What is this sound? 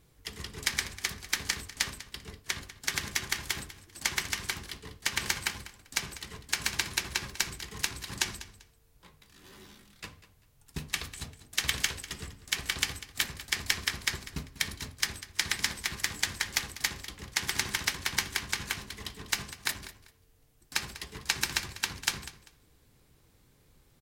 Kirjoituskone, vanha, mekaaninen / An old manual typewriter, typing, typewriter carriage return by hand
Vanha kirjoituskone, kirjoitusta lähellä. Rivin vaihto käsin kahvasta vetämällä.
Paikka/Place: Suomi / Finland / Helsinki
Aika/Date: 26.06.1972
Field-Recording, Typewriter, Konekirjoitus, Type, Mekaaninen, Yleisradio, Finnish-Broadcasting-Company, Suomi, Kirjoituskone, Soundfx, Manuaalinen, Mechanical, Finland, Tehosteet, Manual, Yle, Handle, Typewriting, Typing, Kahva